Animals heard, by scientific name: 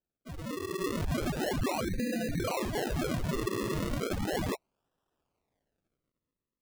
Cyclochila australasiae